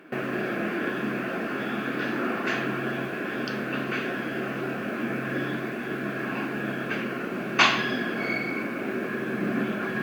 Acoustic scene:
elevator